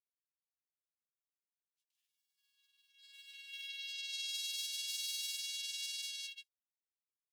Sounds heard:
trumpet, brass instrument, musical instrument, music